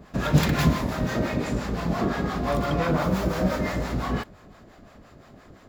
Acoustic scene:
cafe